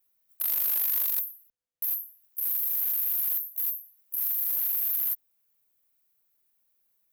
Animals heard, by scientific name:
Tettigonia longispina